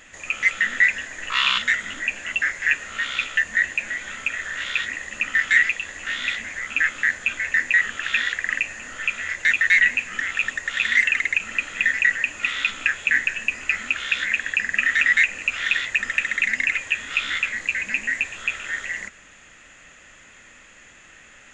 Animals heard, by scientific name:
Boana bischoffi, Leptodactylus latrans, Scinax perereca, Sphaenorhynchus surdus